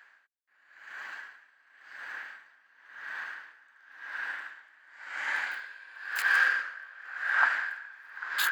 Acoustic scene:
street